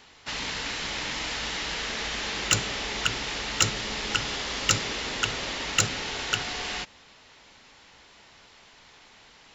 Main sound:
valve